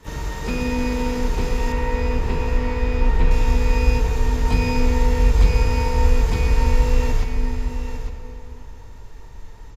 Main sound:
slide rail